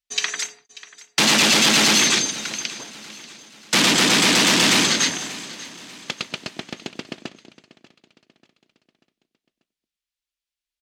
Various gunfire sounds of a vehicle-mounted 50 Cal. Machine Gun.